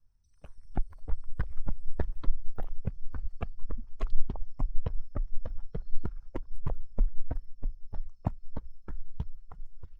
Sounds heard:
run